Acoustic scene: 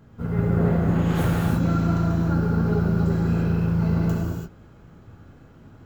car